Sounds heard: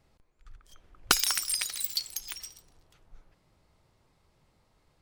shatter, crushing, glass